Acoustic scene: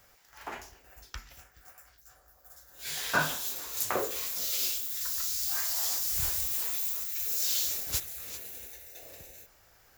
restroom